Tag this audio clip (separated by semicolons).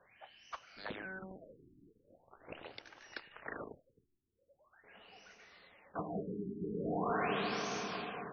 blog; presentation; soundboard; report